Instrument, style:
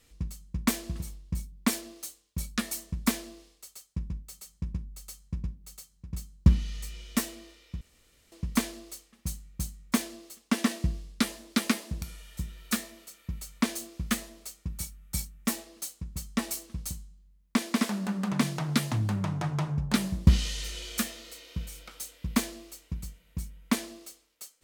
drum kit, rock